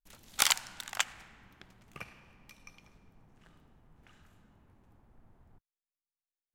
crunch and roll
Recorded at an abandoned factory space in Dublin Ireland. With Zoom H6, and Rode NT4.
bottle, echo, industrial, space